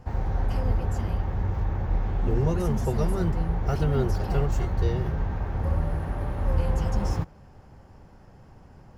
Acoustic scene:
car